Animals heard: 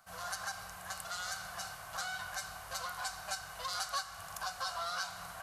Canada Goose